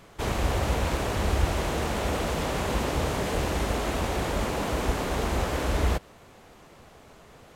4th Aug 2022 - New Brighton beach on a Windy Day at Flood Tide
The sound of waves on a flat beach during flood tide on a windy day.
Recorded at New Brighton beach in the Mersey Estuary on the Wirral peninsular.
Long waves can be heard sweeping across flat sand towards my position with distant larger waves breaking on a sandbank further out. The tide is coming in, and by the end of the recording the water is a few inches deep around me. There was a strong breeze whipping up the waves in the estuary, but the zoom dead cat seems to do a good job of minimising the wind noise.
Recording Date - 2022/08/04 - @12:50
recording equipment - Zoom H6 (40% gain)>XYH6 mic (120°) + Zoom dead cat wind screen
Weather - sunny 16°C - North-Westerly wind (strong breeze)
Post processing
Low cut - 72 Hz (12 db)
High Shelf - 1800 hz - 3 db
Normalised to -3 dbfs
Fade in/out (3 secs)
Beach, Estuary, Flood, H6, Liverpool, Mersey, Ocean, Sea, Tide, Water, Waves, Wind, Windy, XY